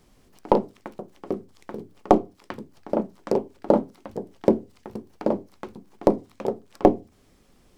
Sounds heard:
run